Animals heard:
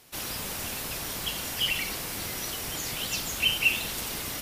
Common Bulbul